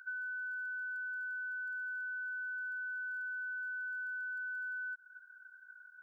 A 15 second sample of 15khz. produced in audacity for a request.
15khz, noise, tone